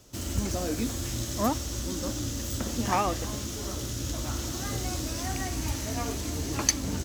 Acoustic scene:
crowded indoor